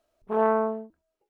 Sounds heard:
brass instrument, musical instrument, music